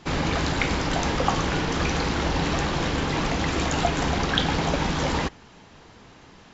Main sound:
pump